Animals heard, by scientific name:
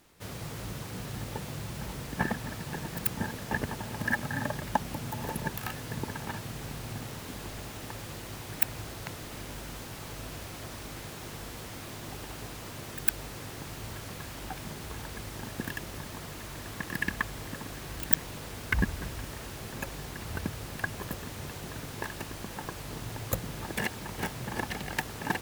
Poecilimon hamatus